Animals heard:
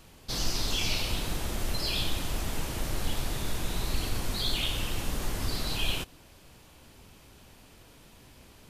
Black-throated Blue Warbler, Ovenbird, Red-eyed Vireo